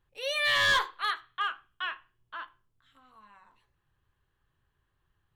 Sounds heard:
laughter, human voice